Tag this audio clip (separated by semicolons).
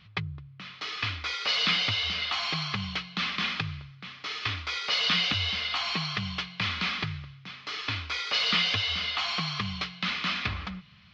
75bpm; drumloop; 4